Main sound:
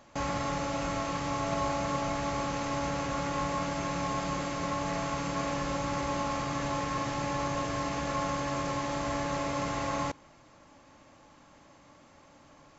fan